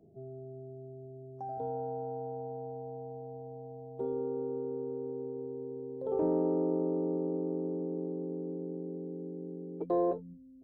Song6 RHODES Do 3:4 80bpms
beat, bpm, blues, rythm, 80, Rhodes, Do, Chord, loop, HearHear